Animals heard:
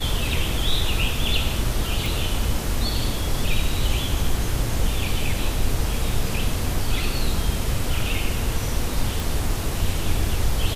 Eastern Wood pewee, Red-eyed Vireo, Scarlet Tanager